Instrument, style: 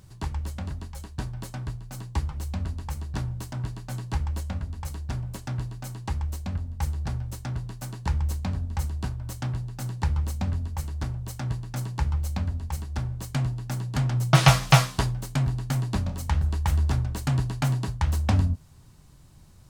drum kit, latin